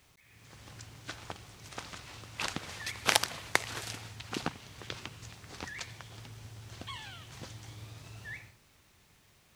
Walking on Trail in Spring with Birds
Walking on a forest trail in spring